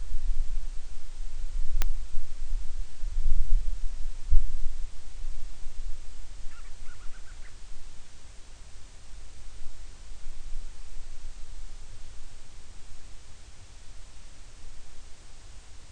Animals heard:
Band-rumped Storm-Petrel